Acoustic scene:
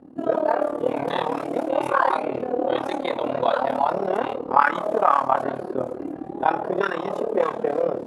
cafe